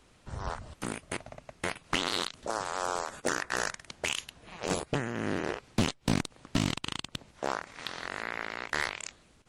many farts
fart, flatulation, gas, poot